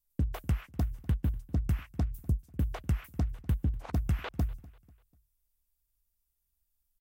OMINOUS DRUM LOOP
drum loop with a dark like ambience
dark, drums, drumloop, percussion-loop, rhythm, loop, drum, beat